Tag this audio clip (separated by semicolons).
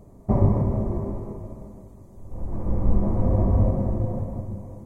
Atmosphere; Freaky; Horror; Scary; Terror